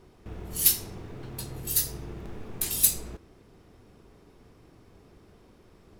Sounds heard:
cutlery and silverware, domestic sounds and home sounds